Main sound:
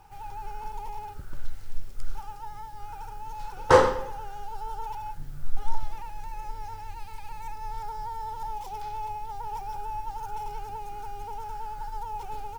mosquito